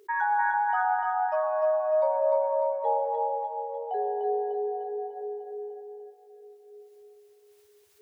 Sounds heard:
mallet percussion, percussion, musical instrument, music